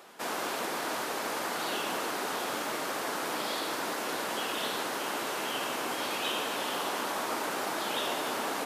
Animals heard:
Red-eyed Vireo, Scarlet Tanager